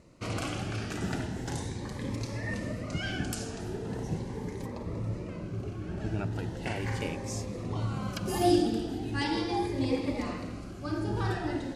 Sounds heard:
applause, human group actions